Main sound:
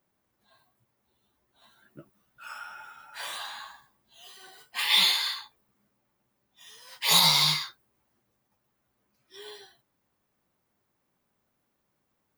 sigh